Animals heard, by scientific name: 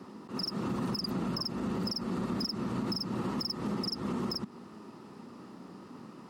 Acheta domesticus